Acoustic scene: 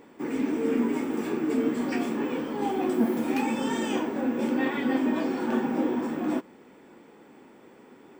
park